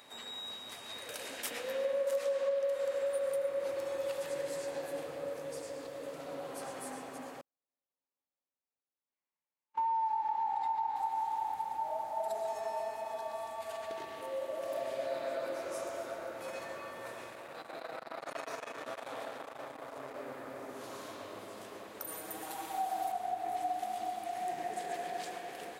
echos in a dome
On a hill in Berlin there is a abandoned radar-station of the us-army. on the top of the tower there is a dome with a very special acoustic. you can hear the people playing with this spatial situation.